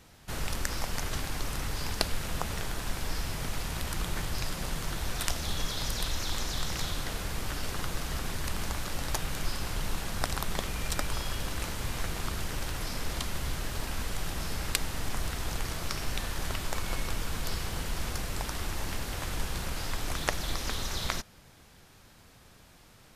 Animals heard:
American Crow, Hermit Thrush, Ovenbird